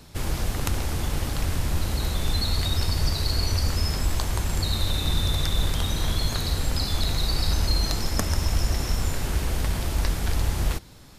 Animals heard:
Winter Wren